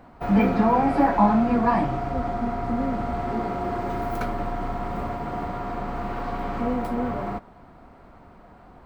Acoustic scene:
subway